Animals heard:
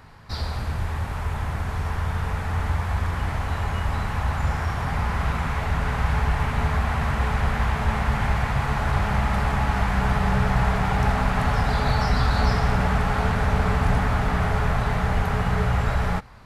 Common Yellowthroat, Song Sparrow